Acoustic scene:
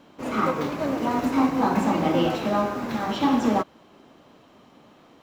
subway station